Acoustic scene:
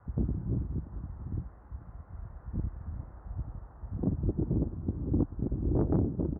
residential area